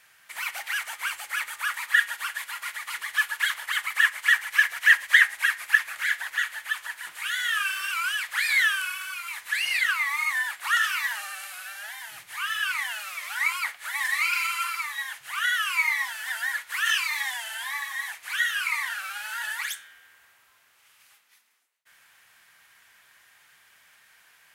Recording of a polishing, using a micro-fiber cloth, procedure, which was performed on an electric guitar.
The recording took place inside a typical room in Thessaloniki, Greece.
Recording Technique : M/S, placed 20cm away from the guitar fretboard, with 0 degrees angle, with respect the vertical orientation.